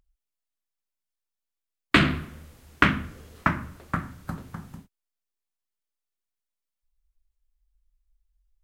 10-2 a tennis ball
bouncing tennis ball
CZ, Czech